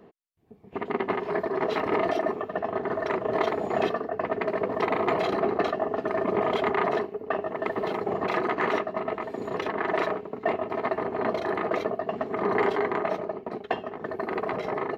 This is a recording of an 1870s-era cider press. It's hand-cranked. I used it for the sound of an evil conveyor belt.
Recorded on a Samsung Galaxy J7 while I save up for a real recorder.